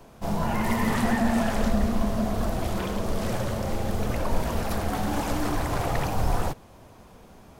Mixed sounds to create a spooky waterside effect, evoking a scene of a haunted campsite by a river.
creepy, haunted, horror, lapping, scary, water, wilderness